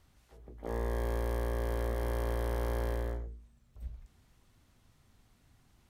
Fog Horn (Bassoon)
Fog Horn noise made with a bassoon
seafaring, fog-horn, boat